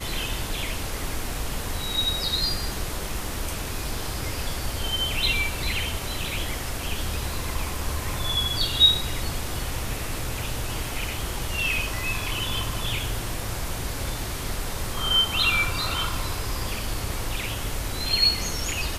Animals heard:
Common Raven, Hermit Thrush, Western Tanager